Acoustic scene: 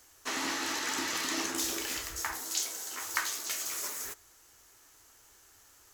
restroom